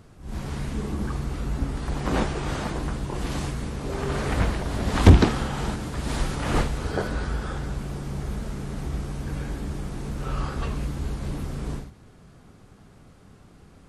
Moving while I sleep. I didn't switch off my Olympus WS-100 so it was recorded.